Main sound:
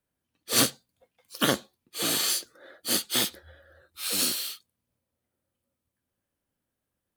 sniff